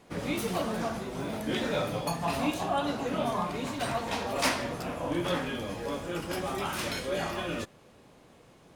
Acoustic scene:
crowded indoor